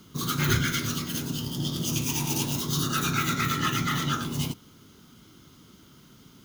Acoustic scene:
restroom